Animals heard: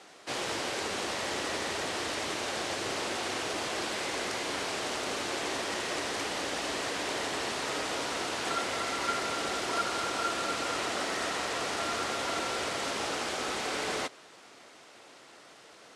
Canada Goose